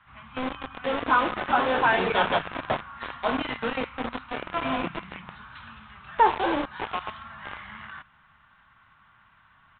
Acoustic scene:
cafe